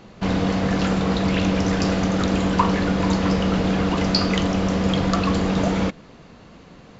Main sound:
pump